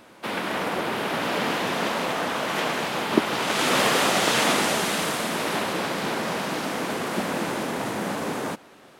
mar orilla
seashore
h4n X/Y